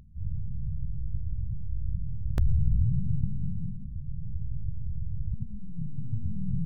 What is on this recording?
An effect heard in Mosquitmosphere 03... All sounds were synthesized from scratch.
sfx, raw, hollow, insects, dry, minimal, fx, silence, atmosphere, noise, minimalistic